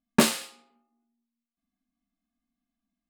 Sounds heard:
snare drum, drum, percussion, musical instrument, music